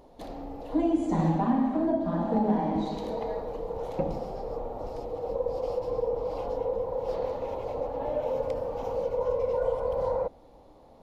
Victoria line announcement Train Approaching to Brixton on my vlog, filmed on a Gopro 4
Announcement, Approaching, Brixton, Line, Platform, S, Subway, Underground, Victoria